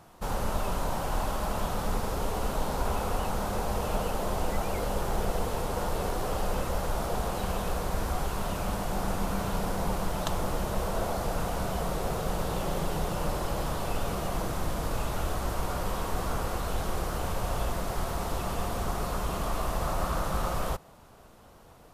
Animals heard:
American Robin, Red-eyed Vireo